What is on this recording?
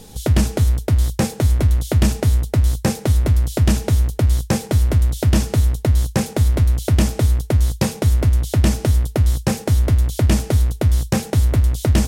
Samsara EKD was used for the kick, sent through EQ and a couple of distortion plugins.
Black Noh Snare was used for the snare, with a resonator and reverb placed on top of it, as well as EQ and compression.
HCX was used for the hihats, with one EQ plugin placed on it.
The master channel got brickwalled (or bricked) using CompressiveCM vst.